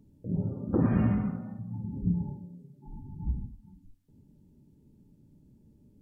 tin plate trembling
tin, plate